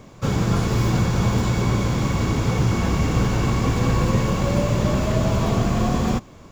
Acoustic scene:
subway